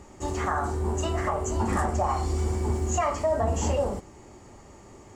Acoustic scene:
subway